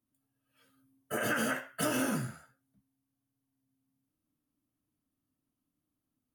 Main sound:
throat clearing